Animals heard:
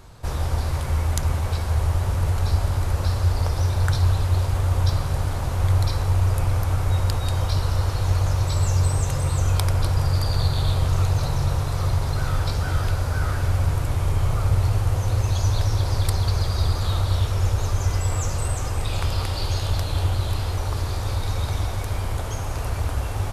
American Crow, American Goldfinch, Blackburnian Warbler, Downy Woodpecker, Red-winged Blackbird, White-breasted Nuthatch